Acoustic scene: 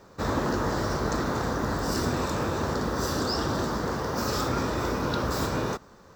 park